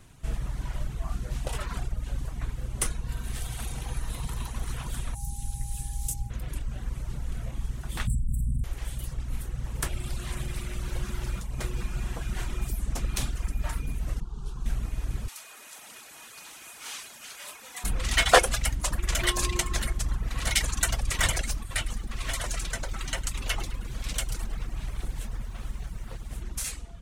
I walk up to, and stop beside someone using a drink dispenser. Said person first uses the ice machine, then requests a drink from the machine. You can clearly hear the electrics at work as the dispenser goes to work filling the cup with a drink.
Another person dispenses ice after the last one.
beep, beeping, buzz, buzzer, buzzing, cup, dispense, dispenser, drink, fast-food, field-recording, fill, food, ice, ice-machine, liquid, motor, restaurant, water